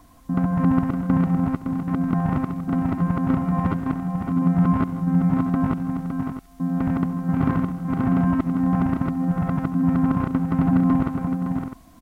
Rhodes piano and granular synthesis set to "freeze" mode.